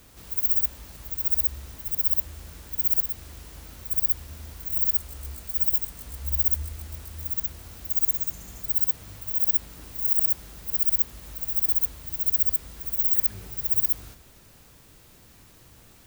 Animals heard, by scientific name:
Platycleis albopunctata